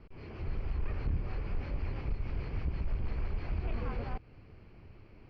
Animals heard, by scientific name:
Cicada orni